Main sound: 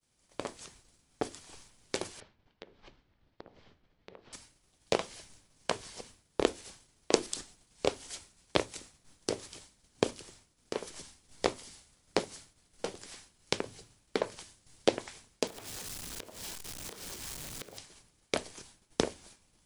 footsteps